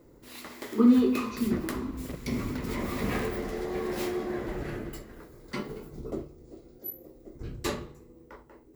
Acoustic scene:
elevator